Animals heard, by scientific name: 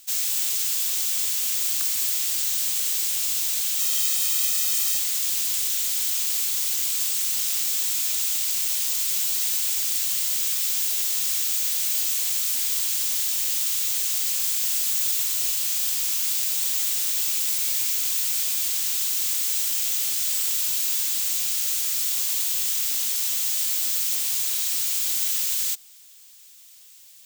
Odontura aspericauda